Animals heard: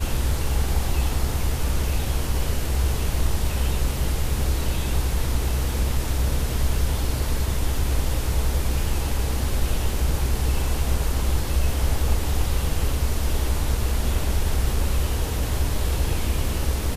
Red-eyed Vireo